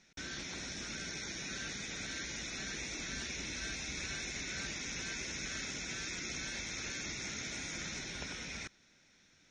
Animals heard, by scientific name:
Psaltoda plaga